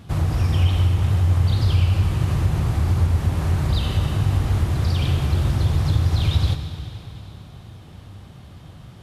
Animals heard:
Ovenbird, Red-eyed Vireo